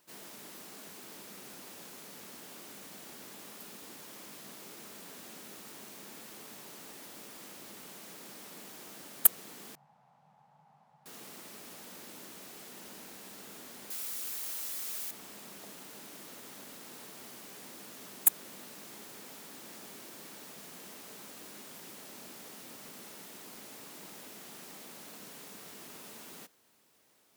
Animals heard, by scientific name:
Poecilimon ornatus